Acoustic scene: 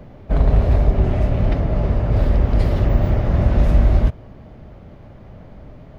bus